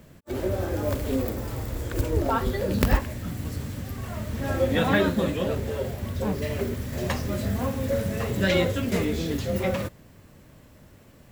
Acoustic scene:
restaurant